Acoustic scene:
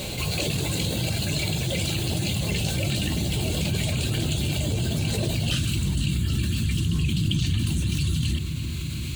park